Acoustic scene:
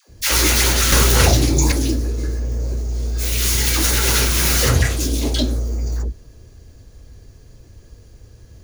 kitchen